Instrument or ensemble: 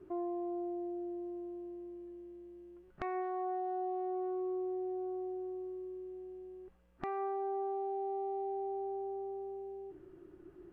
electric guitar